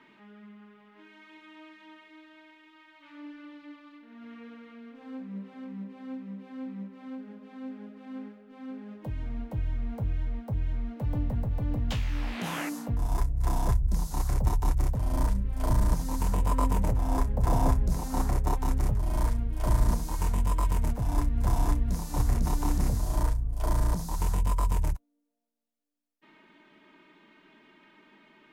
Official Here We Rise Sound Track
This is the official soundtrack used in the game trailer for my game Here We Rise, which you can find a link to bellow:
Please be very supportive of this game :)